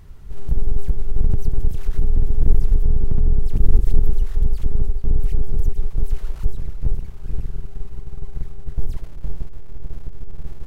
tiny interference unwanted accidental sound from recording of rain amplified and processed
melbourne, rain, field, technology, dystopia, glitch, recording, interference